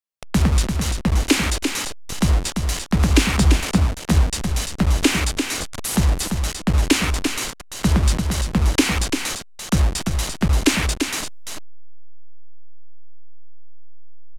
Drums Electronic Loop 128 bpm
IDM ambient experimental drums loop. 128 bpm
w3ird0-d4pth
sticks, percs, 130-bpm, drum-loop